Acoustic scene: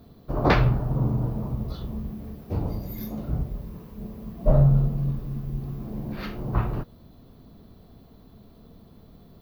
elevator